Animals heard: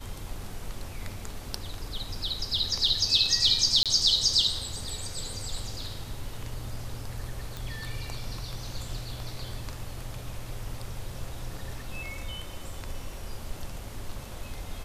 Black-and-white Warbler, Black-throated Blue Warbler, Black-throated Green Warbler, Ovenbird, Wood Thrush